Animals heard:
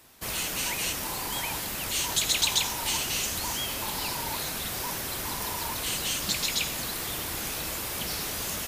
Rattling Cisticola